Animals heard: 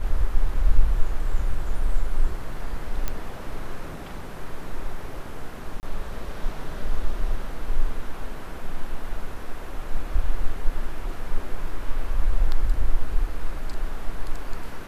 Blackburnian Warbler